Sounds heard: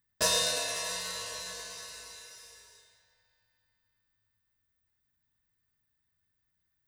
hi-hat, cymbal, percussion, musical instrument, music